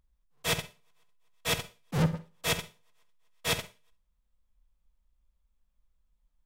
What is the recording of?
MOV.beat 4
Computer beat Logic
noise, electronic